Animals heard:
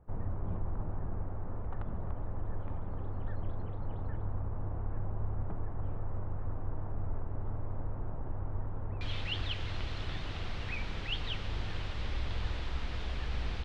Hawaii Amakihi, Hawaii Elepaio